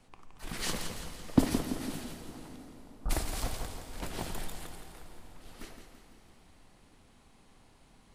A rough backpack being lifted and dropped
rough, fold, drop, backpack, pack, thud, cloth, bag, stereo